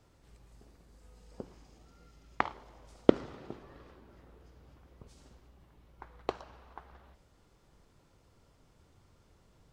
My neighborhood on July 4, 2012 (Independence Day, US). More crackly fountain sparklers and whistlers in this one, but still lots of bottle-rockets and mortars.